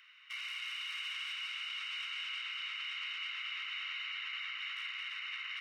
I recorded this for a college audio project by dragging a contact mic I made across a hallway wall I was walking down. I added a few unmatching delay effects and some feedback.
contact-mic, delay, noise, drone, creepy